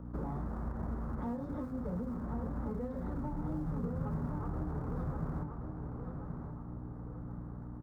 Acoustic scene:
bus